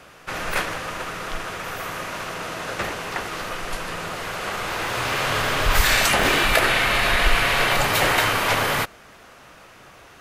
Camio escombraries
This sound was recorded with an Olympus WS-550M and it's the sound of the dustmans collecting the garbage in the street.
dustmans, street, truck